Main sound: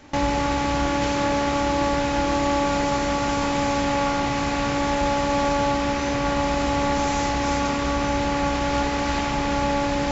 fan